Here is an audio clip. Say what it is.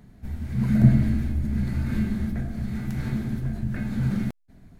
Turning a vise in a workshop.
de, r26, R, metal, vise, ntg3, Roland, industrial